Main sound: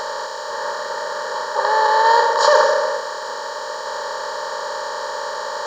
sneeze